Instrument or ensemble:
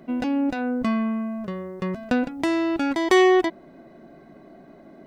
acoustic guitar